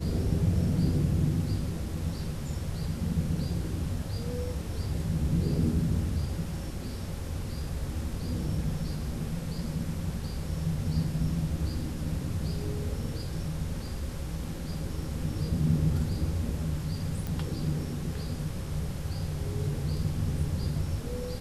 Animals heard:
unidentified bird